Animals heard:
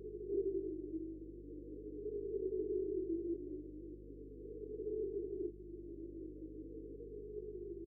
Golden-crowned Kinglet, Ovenbird